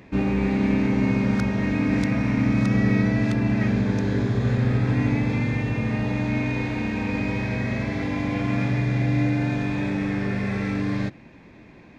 Ceremony of the Unspeakable
Zombies doing whatever zombies do when they are feeling exultant and joyous...about brains.
Halloween, spooky, eerie, dreamlike, horror, distant, ambient, strange, uneasy, haunted